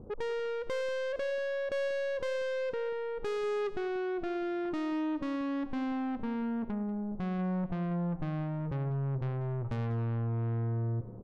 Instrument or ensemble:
electric guitar